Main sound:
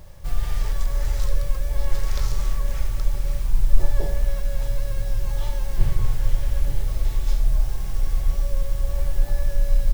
mosquito